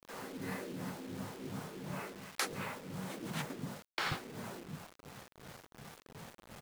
Click Close And Open
This is a sound track of a toothpaste lid clicking open and close, this is multi use despite this
click, close, lid